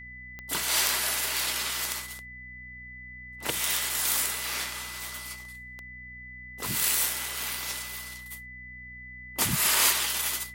Throwing a wet tea-towel on top of a +200C electric hotplate causing it to instantly steam and hiss. The recording has been cleaned and normalized.
burn, burning, crackle, fire, hiss, smoke, spark, steam, texture